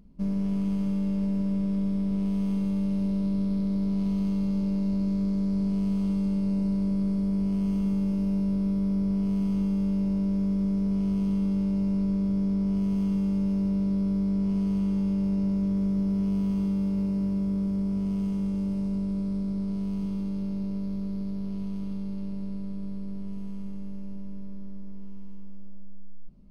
precession demo 3
60 seconds drone made with "precession", a drone generator I'm building with reaktor.